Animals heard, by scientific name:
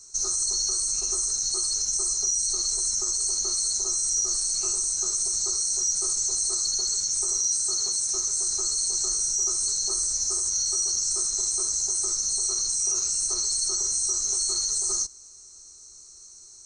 Boana albomarginata, Boana faber, Scinax alter